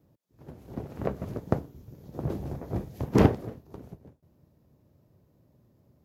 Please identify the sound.
Fabric being shaken and rustled
fabric, rustle